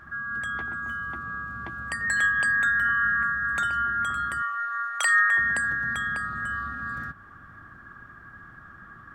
wind chimes
foley, sfx, sounddesign